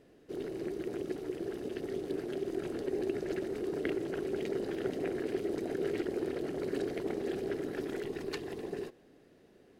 Waterboiler Starts to Boil
Waterboiler activated, water starts to boil, gets increasingly louder.
Recorded with Sony TCD D10 PRO II & Sennheiser MD21U.
switch, press, hot, bubbles, rising, pressure, warm, warmed-up, bubbly, boiler, bubble, tea, boiling, airbells, cooking, push, coffee, cooks, heat, warming-up, water, button, kitchen, cook, starts, boil, waterboiler, cook-point